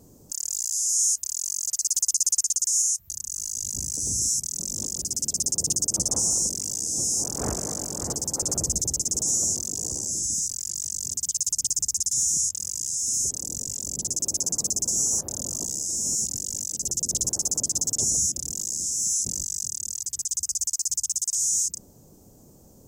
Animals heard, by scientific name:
Amphipsalta cingulata